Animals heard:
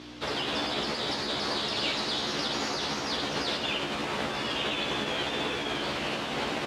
Blue Jay, Ovenbird, Red-eyed Vireo